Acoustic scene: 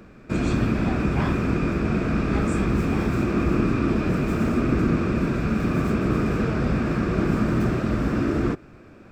subway